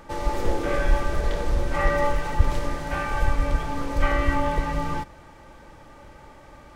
Karlsplatz 2b Glockenläuten
Recording from "Karlsplatz" in vienna.